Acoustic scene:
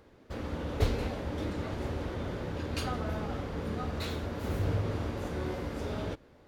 restaurant